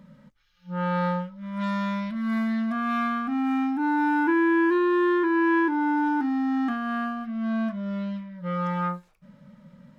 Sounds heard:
wind instrument and woodwind instrument, musical instrument, music